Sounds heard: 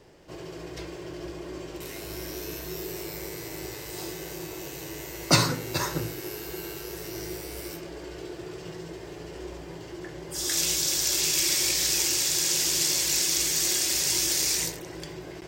running water